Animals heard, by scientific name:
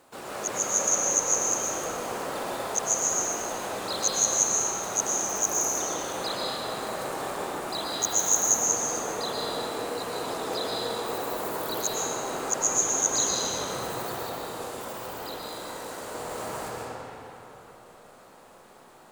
Eumodicogryllus theryi